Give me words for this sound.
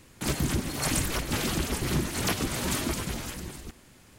Screeches made with the Waldorf Micro Q's Random LFOs and Filter FM, Smoothed out with UAD's Fairchild/Neve plug-ins, warped in Ableton, run through a Helios69 Emulation and LN1176.